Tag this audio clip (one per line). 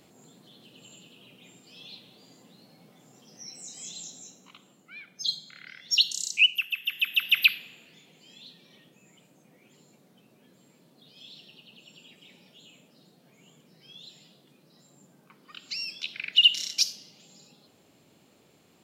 birds
field-recording
spring
donana
forest
nightingale